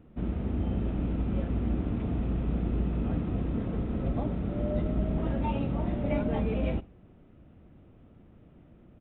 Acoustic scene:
subway